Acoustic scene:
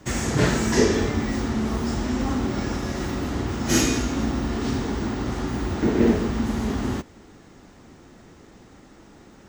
cafe